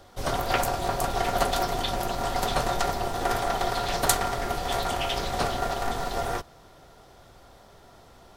Cutting onion and garlic for spaghetti.
dinner, cutting-garlic, cutting-onion